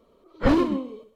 Punch sound. Recording vocal textures to recreate the damage to the mutant. Zhile (Videogame)
Animal, Kick, punch, Hit, Blood, Fist, Wood, Monster, Hurt, Push, Tile